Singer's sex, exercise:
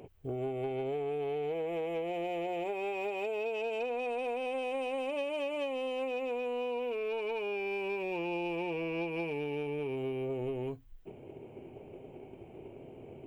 male, scales